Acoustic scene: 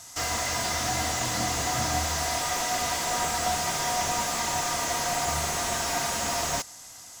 restroom